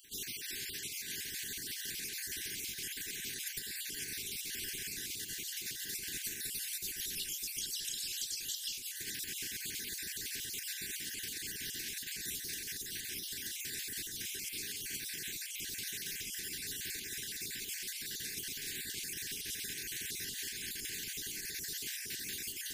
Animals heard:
Ovenbird